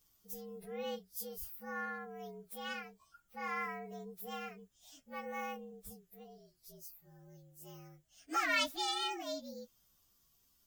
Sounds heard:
singing, human voice